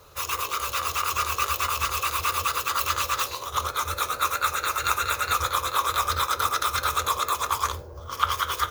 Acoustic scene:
restroom